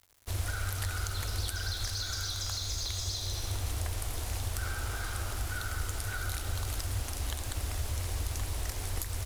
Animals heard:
American Crow, Ovenbird